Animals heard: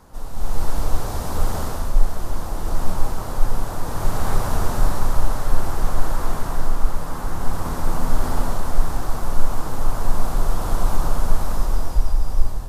Yellow-rumped Warbler